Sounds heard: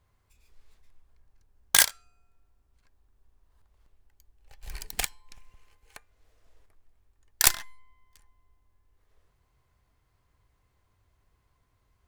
camera, mechanisms